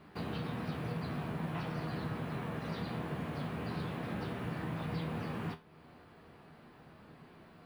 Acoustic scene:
park